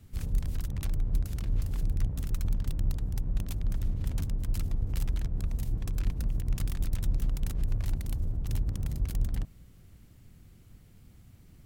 Synthetic Fire Effect
This sound is a fully artificial fire effect made in Pure Data and is based on an example in Andy Farnells book Designing Sound. It's made by filtering and modulating white noise (subtractive synthesis). I've modified it and made it stereo. After writing it into a file I made some edits (start/end fade etc.) in Sound Forge Pro. If You want to make it an eternal flame ... it's perfectly loopable ;)
PS: One advantage of synthetisis is that there are absolutely no unwanted sounds (like interfering noise one might get by recording a fire out in the field).
synthetic, atmosphere, ambiance, effect, burning, hissing, noise, crackling, sound, hiss, ambient, sfx, synth, pure-data, artificial, sound-design, fire, digital, combustion, blazing, ambience, fx